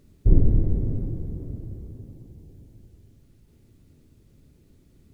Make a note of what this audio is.
| - Description - |
Hard hitting sub bass sound
| - Made with - |
Harmor - Fl Studio.
For film projects or whatever I wanted.